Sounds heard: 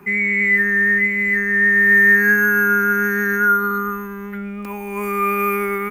singing, human voice